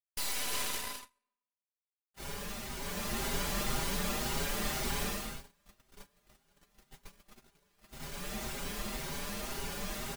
Magic Burst4
Made in Audacity using wind coming out of a metal tube, adding delay, and reverb.
magic, spell, fantasy, sparkle